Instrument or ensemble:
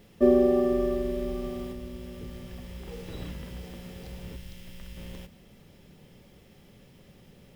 electric guitar